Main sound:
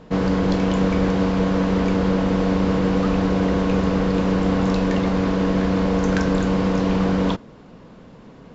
pump